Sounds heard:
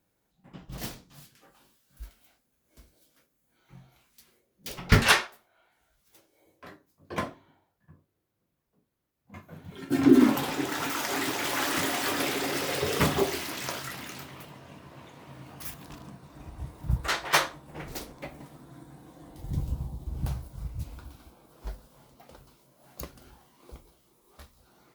door open close, footsteps, toilet flushing